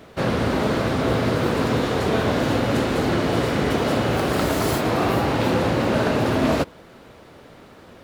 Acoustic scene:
subway station